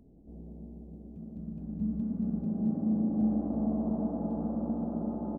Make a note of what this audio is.
huge gong sound in studio